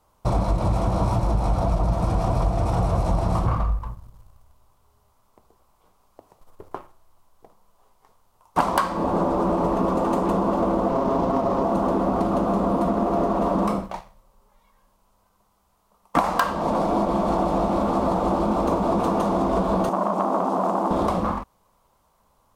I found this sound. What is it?
mrecord21 lift raws
The raw recordings of a car elevator from different point of views.